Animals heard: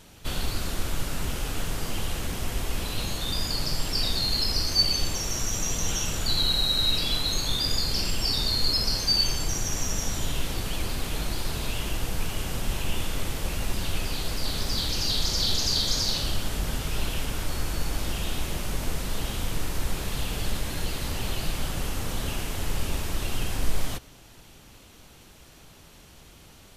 Black-throated Green Warbler, Ovenbird, Red-eyed Vireo, Winter Wren